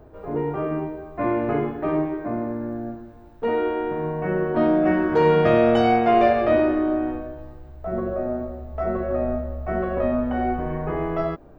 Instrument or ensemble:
solo piano